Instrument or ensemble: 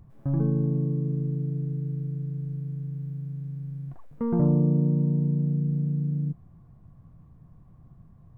electric guitar